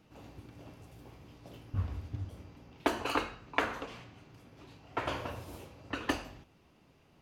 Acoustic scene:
restaurant